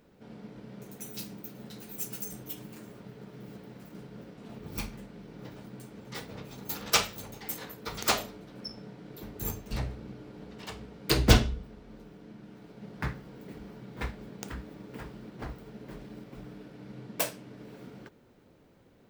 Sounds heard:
door open close, footsteps, keychain, light switch